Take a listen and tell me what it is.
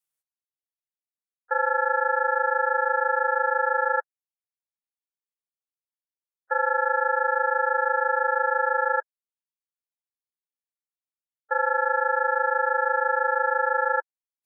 Telefono - Pure Data
effect, fx, phone, ring, sound